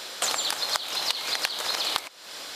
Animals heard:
American Robin, Blackburnian Warbler, Ovenbird